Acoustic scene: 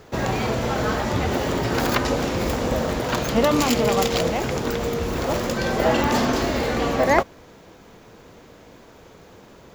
crowded indoor